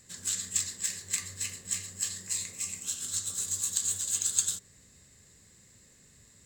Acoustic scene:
restroom